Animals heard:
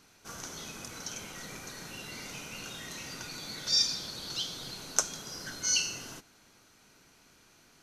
Hawaii Akepa, Hawaii Creeper, Iiwi, Red-billed Leiothrix